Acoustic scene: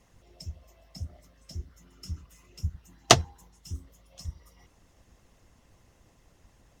car